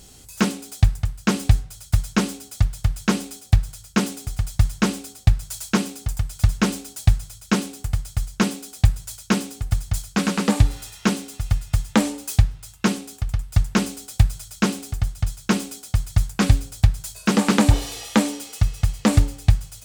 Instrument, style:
drum kit, rock